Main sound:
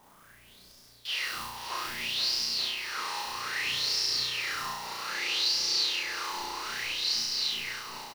sniff